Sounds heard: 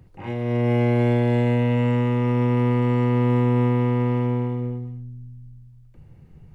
bowed string instrument, musical instrument, music